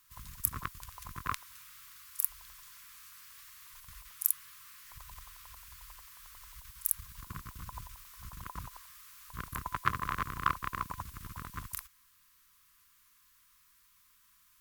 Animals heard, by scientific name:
Parasteropleurus martorellii